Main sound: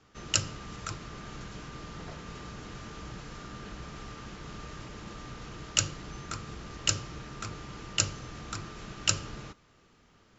valve